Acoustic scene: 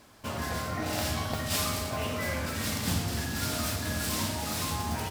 cafe